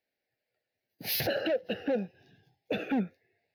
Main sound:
cough